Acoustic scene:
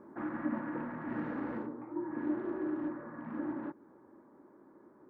restroom